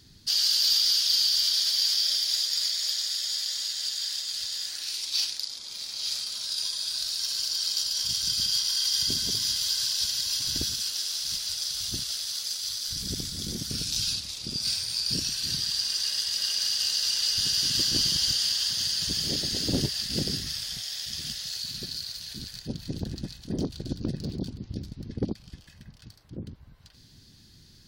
plastic rainstick 005
Sound of small metallic balls passing through a plastic rainstick.
fx, plastic, rainstick, rain, stico, pal-de-pluja, sound-effect, percussion, palo-de-agua, palo-de-lluvia, pl, percussi, stic, shaker